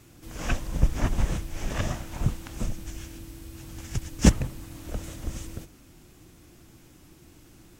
foley: blanket rustling
blanket, cloth, foley, motion